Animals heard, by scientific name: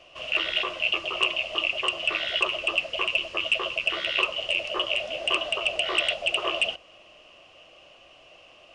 Boana faber, Scinax perereca, Sphaenorhynchus surdus